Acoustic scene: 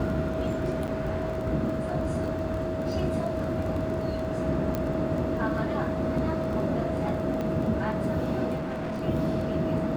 subway